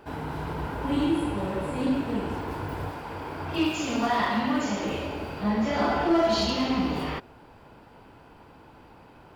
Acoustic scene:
subway station